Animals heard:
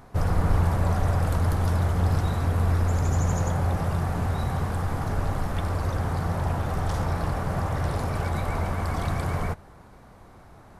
Black-capped Chickadee, White-breasted Nuthatch